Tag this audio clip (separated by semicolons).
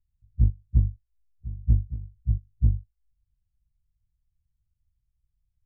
bass; moog; synth